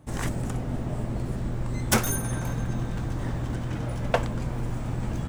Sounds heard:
mechanisms